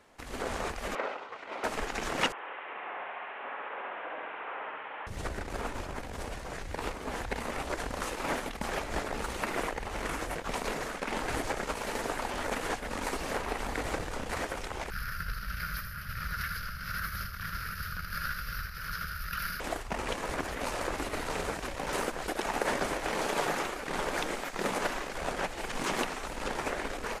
persone che camminano sulla neve
People walking on fresh snow